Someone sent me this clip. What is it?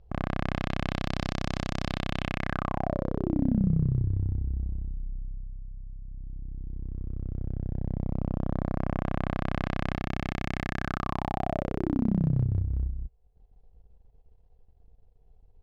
APC-BassSweeps2
Atari-Punk-Console, diy, noise, drone, APC, glitch, Lo-Fi